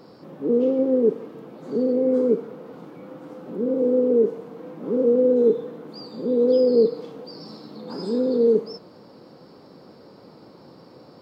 this cooing pigeon was recorded quite close, with Senn MKH60+MKH30 into FR2LE